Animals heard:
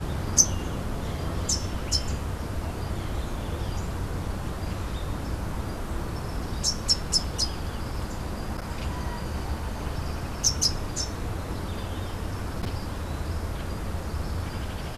Rufous-capped Warbler